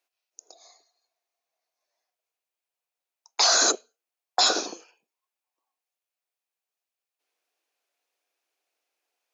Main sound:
cough